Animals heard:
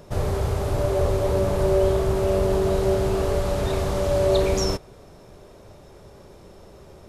Gray Catbird